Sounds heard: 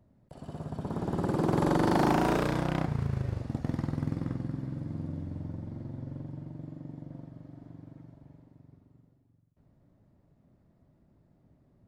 motorcycle, motor vehicle (road), vehicle